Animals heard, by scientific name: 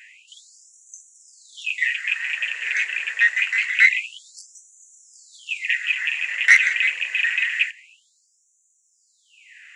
Boana bischoffi, Leptodactylus latrans, Sphaenorhynchus surdus